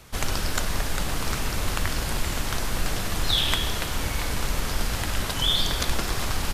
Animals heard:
Blue-headed Vireo